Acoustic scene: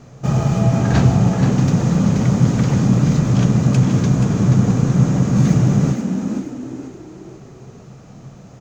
subway